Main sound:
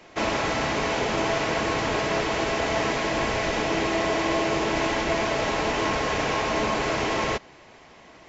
fan